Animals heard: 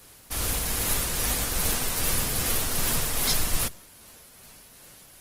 Hawaii Amakihi